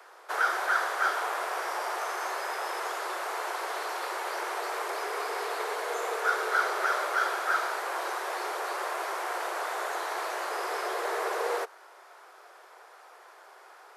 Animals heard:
American Crow, Black-throated Green Warbler